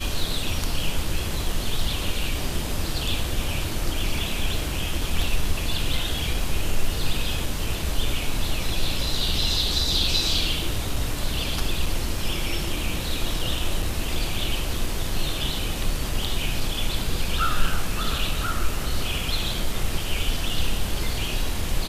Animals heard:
American Crow, Ovenbird, Red-eyed Vireo, Song Sparrow